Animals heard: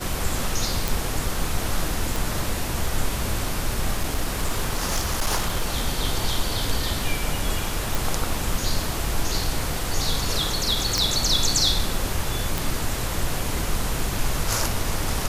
Hermit Thrush, Least Flycatcher, Ovenbird